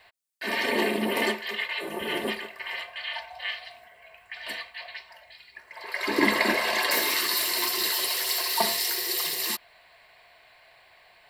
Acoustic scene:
restroom